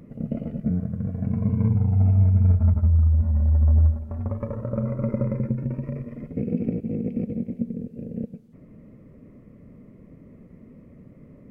A monster or dragon cry
scream, dragon, etc